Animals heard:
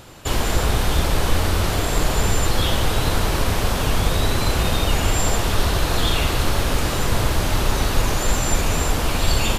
Cedar Waxwing, Eastern Wood pewee, Red-eyed Vireo